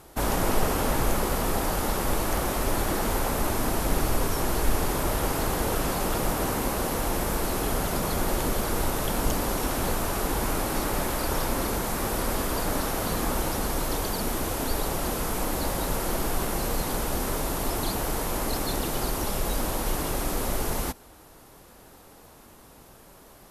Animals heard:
Yellow-fronted Canary